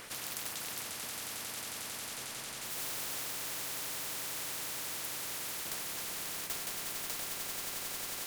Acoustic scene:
kitchen